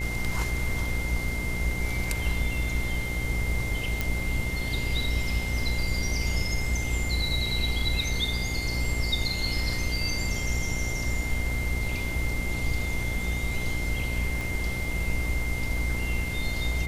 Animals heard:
Eastern Wood pewee, Hermit Thrush, Ovenbird, Red-eyed Vireo, Winter Wren